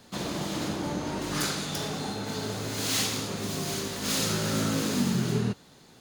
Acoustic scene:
restaurant